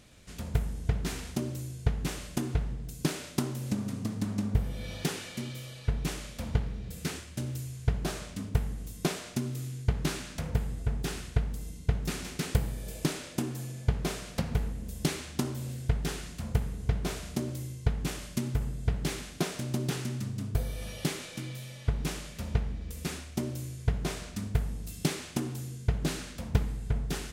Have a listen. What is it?
Jazz-Drum-Beat-120-BPM